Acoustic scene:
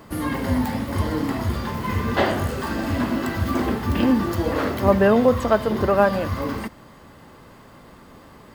restaurant